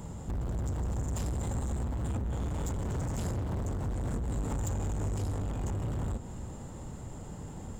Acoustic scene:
car